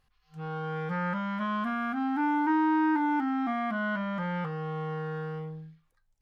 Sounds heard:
wind instrument and woodwind instrument, musical instrument, music